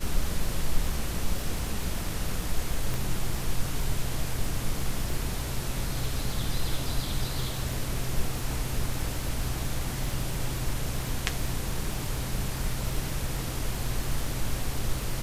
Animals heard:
Ovenbird